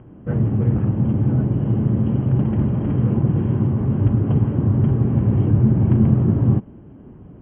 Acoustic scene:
car